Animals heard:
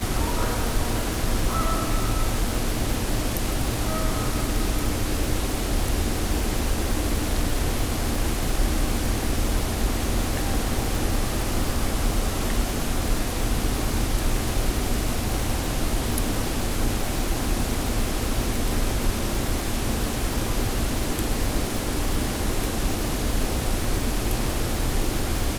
Canada Goose